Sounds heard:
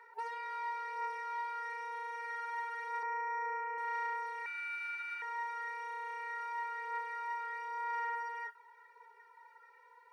wind instrument and woodwind instrument, musical instrument, music